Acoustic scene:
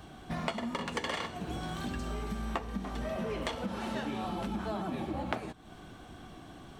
crowded indoor